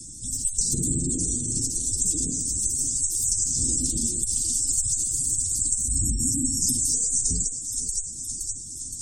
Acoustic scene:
kitchen